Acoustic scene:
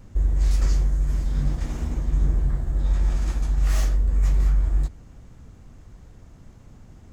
elevator